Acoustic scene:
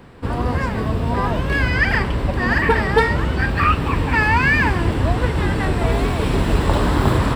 residential area